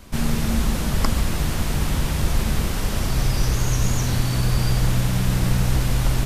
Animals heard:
Black-throated Green Warbler, Northern Parula